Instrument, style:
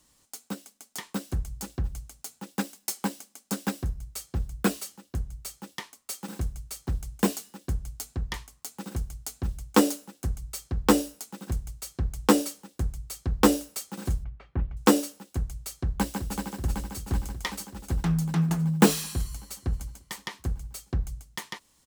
drum kit, afrobeat